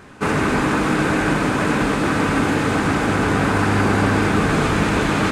Henkilöauto, ajoa, loska / Car driving on a slushy road, stop, shut down, mic on a mudguard, exterior (Saab 900 GL, a 1983 model)
Auto loskaisella maantiellä, ajoa, pysähtyy, moottori sammuu. Mikrofoni lokasuojan päällä. Ulko. (Saab 900 GL, vm 1983).
Paikka/Place: Suomi / Finland / Pusula
Aika/Date: 12.12.1983